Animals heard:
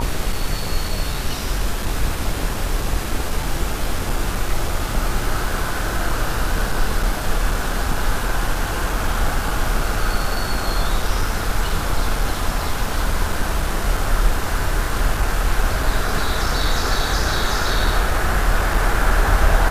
Black-throated Green Warbler, Ovenbird